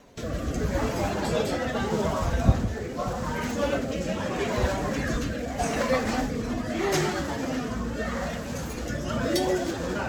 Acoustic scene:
restaurant